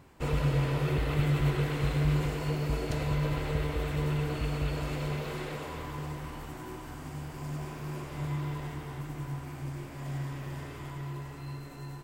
A dark atmospheric beginning with strings, slow speed.
strings, atmospherics, atmosphere, dark, mystic